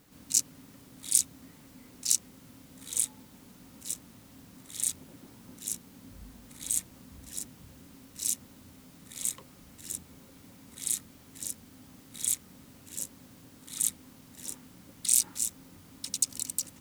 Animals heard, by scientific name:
Chorthippus brunneus